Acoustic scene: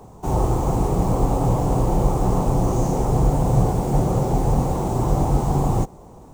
elevator